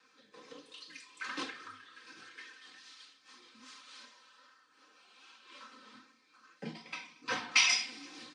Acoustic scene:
restroom